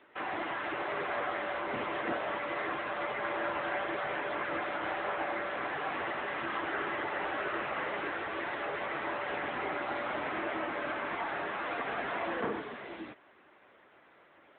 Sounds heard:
vacuum cleaner